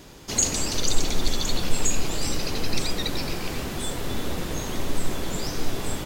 This is a morphagene reel with an assortment of animal noises.